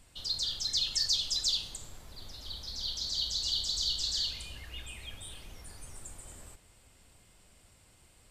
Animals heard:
Ovenbird, Swainson's Thrush, Unknown Mammal